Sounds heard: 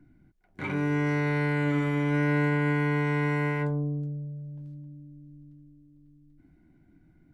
bowed string instrument, musical instrument, music